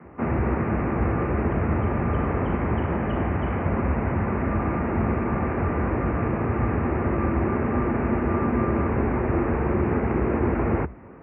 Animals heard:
Black-throated Blue Warbler, Brown Creeper, Ovenbird